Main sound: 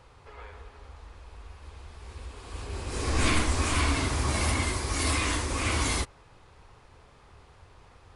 train